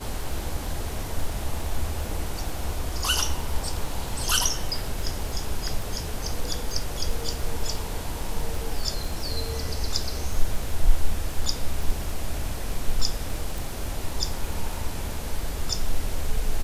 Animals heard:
Black-throated Blue Warbler, Downy Woodpecker, Mourning Dove